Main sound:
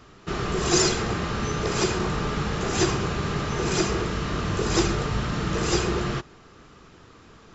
slide rail